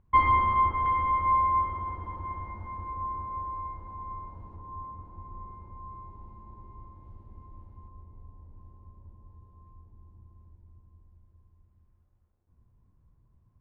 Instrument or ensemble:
grand piano